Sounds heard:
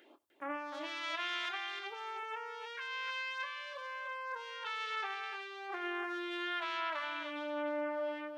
trumpet, brass instrument, musical instrument, music